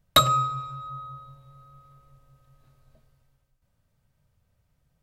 Michelsonne 87 Eb5 f
multisample pack of a collection piano toy from the 50's (MICHELSONNE)
collection, michelsonne, piano, toy